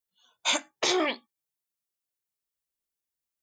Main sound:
throat clearing